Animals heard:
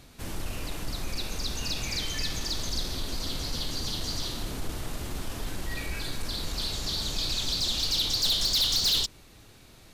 American Robin, Ovenbird, Wood Thrush